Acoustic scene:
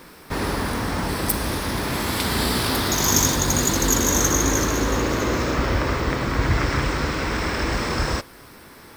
street